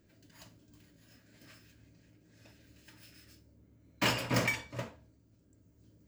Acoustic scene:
kitchen